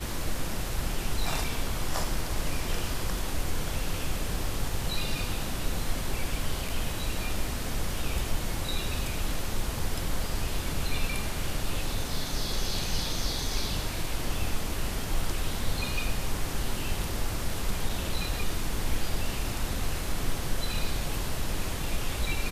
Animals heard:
Blue Jay, Ovenbird, Red-eyed Vireo